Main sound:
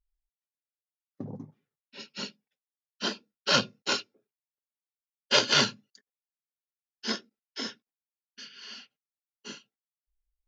sniff